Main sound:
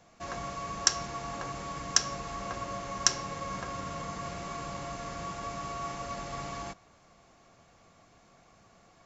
valve